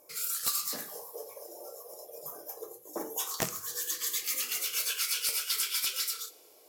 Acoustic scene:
restroom